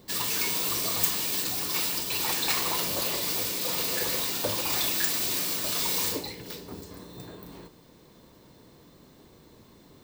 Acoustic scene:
kitchen